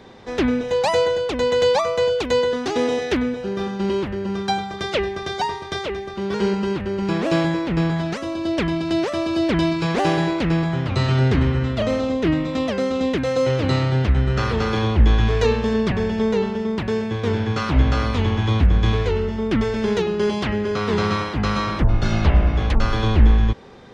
Piano with The Bends
This is a melody i wrote in piano-roll, underneath .
looking for variations i sent the score to FLP Studio's RIFF Machine and
this is a version it spit-out. lol,, its so weird and strange.... GOOD!!
bend, concert-grand, drama, melody, piano